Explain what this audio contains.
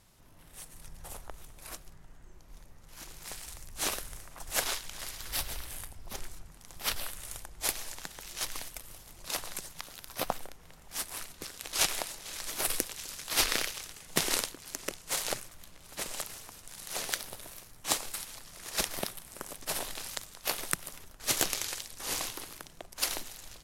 sfx turnschuhe im wald 02
Walking on gravel and leaves in the forest
leaves, forest, Walking, steps, gravel, running